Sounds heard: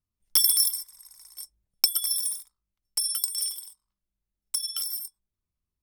coin (dropping), dishes and pots and pans, domestic sounds and home sounds